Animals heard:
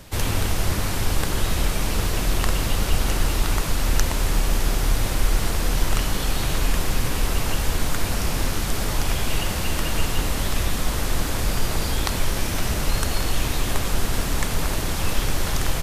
Black-throated Green Warbler, Unknown